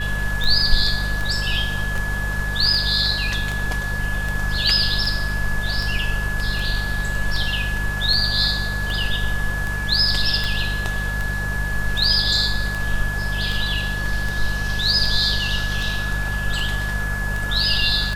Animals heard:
American Crow, Eastern Phoebe, Ovenbird, Red-eyed Vireo